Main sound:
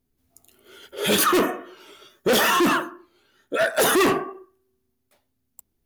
sneeze